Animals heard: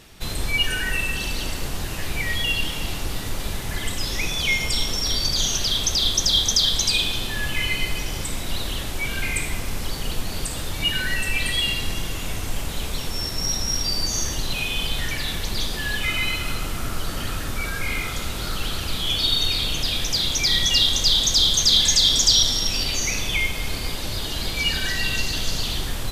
Black-throated Green Warbler, Eastern Wood pewee, Ovenbird, Red-eyed Vireo, Wood Thrush